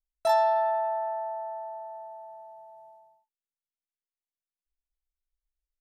guitar tones 004 string G 21 tone E5+5
This is one note from my virtual instrument. The virtual instrument is made from a cheap Chinese stratocaster. Harmonizer effect with harmony +5 is added
electric, fender, guitar, instrument, notes, samples, simple, simplesamples, stratocaster, string, strings, virtual, virtualinstrument